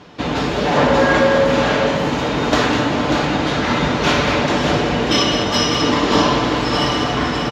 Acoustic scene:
restaurant